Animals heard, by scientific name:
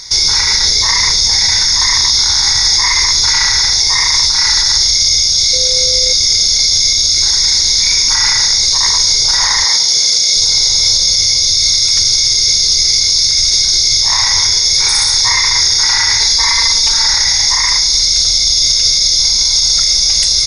Boana albopunctata